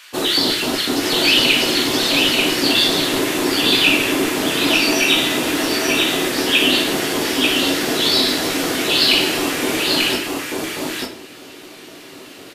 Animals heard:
Ovenbird, Red-eyed Vireo